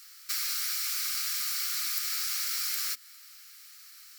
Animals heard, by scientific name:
Poecilimon affinis